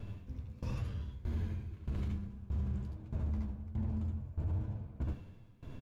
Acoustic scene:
car